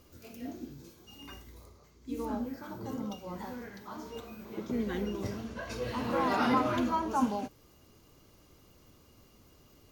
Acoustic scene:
restaurant